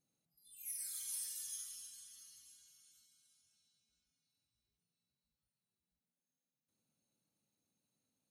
Recorded and edited the chime sound from the soundfont that used to be installed along with SynthFont.